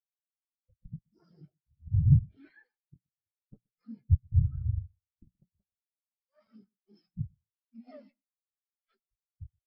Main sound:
sniff